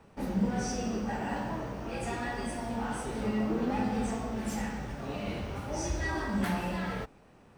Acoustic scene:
cafe